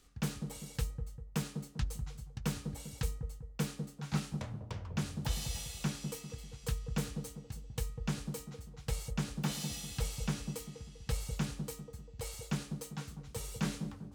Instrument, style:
drum kit, jazz